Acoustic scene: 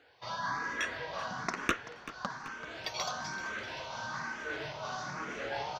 crowded indoor